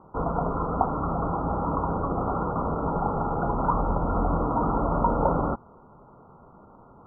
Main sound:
pump